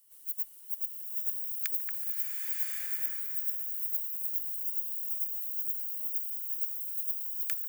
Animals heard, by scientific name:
Platycleis intermedia